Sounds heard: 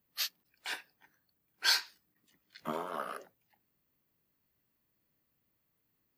dog, domestic animals and pets, animal